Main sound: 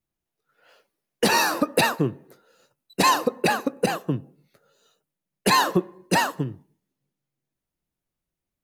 cough